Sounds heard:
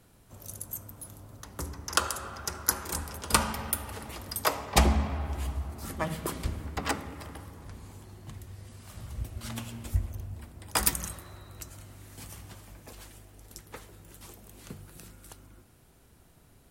door open close, footsteps, keychain